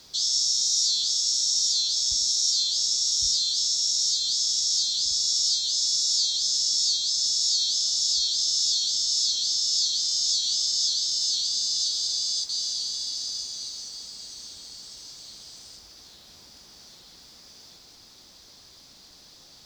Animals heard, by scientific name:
Neotibicen pruinosus